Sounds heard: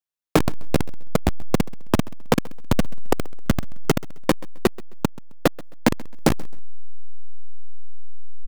run